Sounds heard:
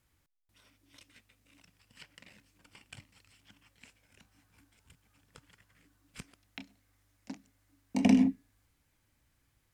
scissors, domestic sounds and home sounds